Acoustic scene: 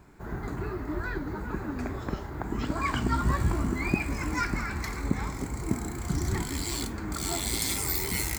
park